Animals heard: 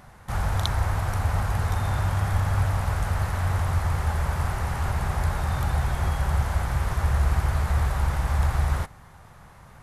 Black-capped Chickadee